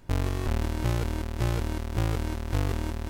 160 Fub Dub synth 02
bertilled massive synths
140, 160, bertill, dub, free, massive, synth